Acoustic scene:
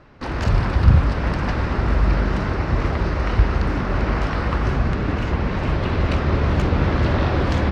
residential area